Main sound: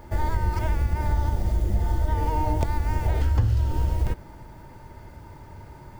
mosquito